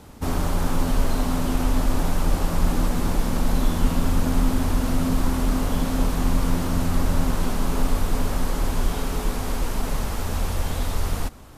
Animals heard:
Blue-headed Vireo